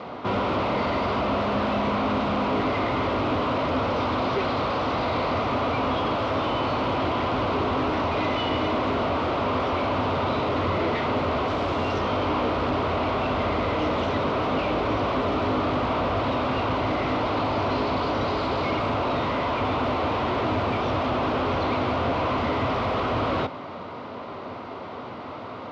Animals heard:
Wood Thrush